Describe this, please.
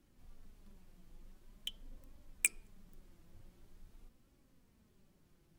Water drops 4
Some water drops in a bowl, made manually with a spoon (and love).
Recorded on a Zoom H4N and a large membrane cardioid mic.
water, bowl